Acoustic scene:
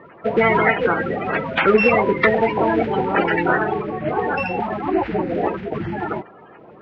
crowded indoor